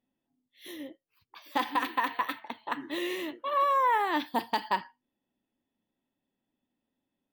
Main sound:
laughter